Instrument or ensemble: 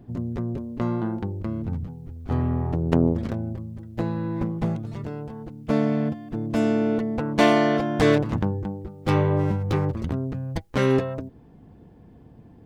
acoustic guitar